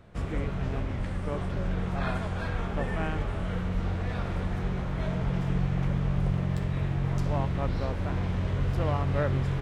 Walking southwest on Bourbon Street in the French Quarter in New Orleans as the world passes by. Recorded using a binaural headpiece with a Zoom H4 on 27 November 2010 in New Orleans, LA, USA.